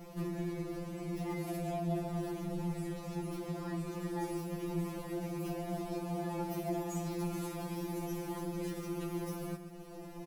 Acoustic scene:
subway station